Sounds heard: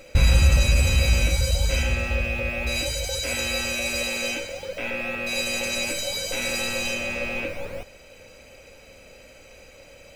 alarm